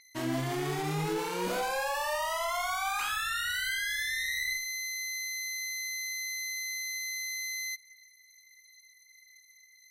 TASSMAN SOUND 1
sci-fi, laboratory, robot, alarm, experimental, drone, alien, annoying, siren, signal, sweep, ambeint, sound-design, extreme, electronic, modulation, blast, damage, experiment, laser, electric, computer, digital, random, space-war, space